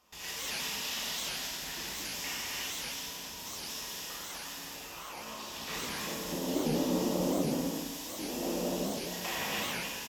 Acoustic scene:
restroom